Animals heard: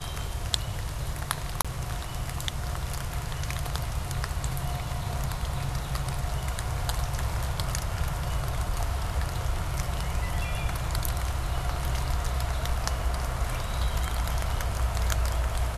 Northern Cardinal, Wood Thrush